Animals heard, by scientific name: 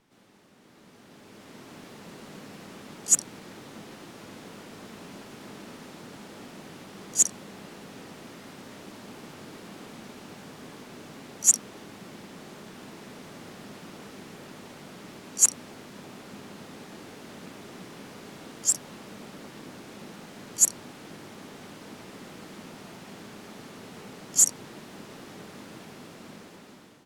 Psorodonotus macedonicus